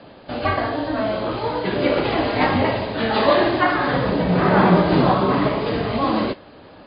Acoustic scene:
cafe